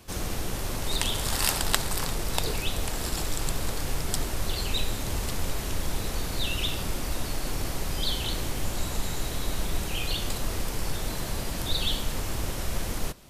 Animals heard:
Red-eyed Vireo, Winter Wren